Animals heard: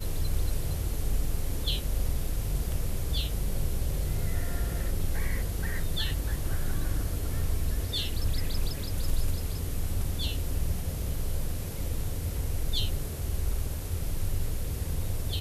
Erckel's Francolin, Hawaii Amakihi